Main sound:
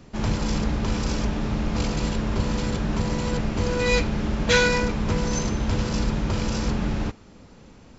slide rail